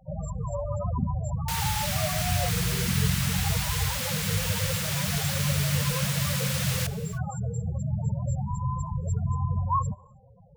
Calm atmosphere small forest Senegal
Calm atmosphere in the small forest of Senegal.
At the edge of the Senegal River just in front of Mauritania calm atmosphere of a small forest with birds, crickets, motorcycles and cars in the distance.
Recorded with on a ZOOM H6 + Mid side mic and a Sennheiser MD21U mic too.
africa, ambience, animals, calm